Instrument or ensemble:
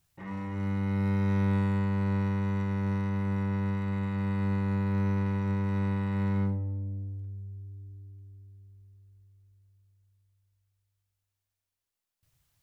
cello